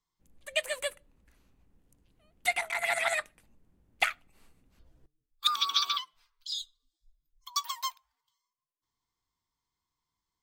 Squirrel Impression
Impersonation of a disgruntled squirrel. First half is the actual voice, second half has been pitch shifted up to create a more squeaky snarky squirrel.
angry, chirping, impersonation, Squirrel